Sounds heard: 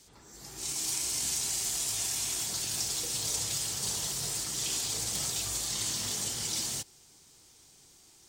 running water